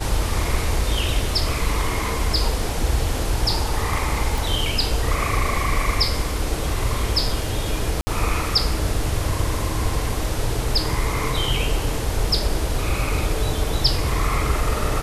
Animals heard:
Eastern Phoebe, Yellow-throated Vireo